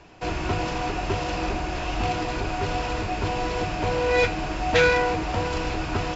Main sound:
slide rail